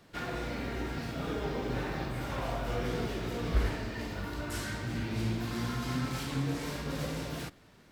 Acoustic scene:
cafe